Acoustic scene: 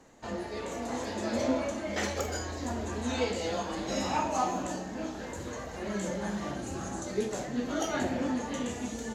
restaurant